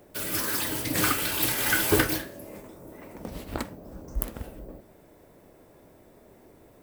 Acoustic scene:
kitchen